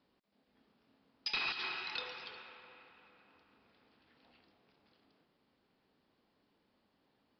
Dropped, crushed egg shells. Processed with a little reverb and delay. Very low levels!
crackle, crunch, crush, drop, eggshell, ice, splinter